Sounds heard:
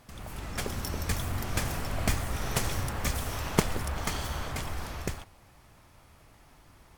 waves and surf, ocean, water